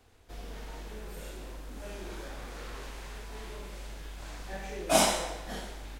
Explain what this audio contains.
Suburban hospital ambience - Moscow region, mostly old ladies & gents calmly talking and walking around, door closes, general noises XY mics
Suburban hospital ambience - Moscow region, mostly old ladies & gents calmly talking Russian language and walking around, door closes, general noises
Roland R-26 XY mics
background, hospital, general-noise, Russia, Russian, ambience, old-people, people, elder-people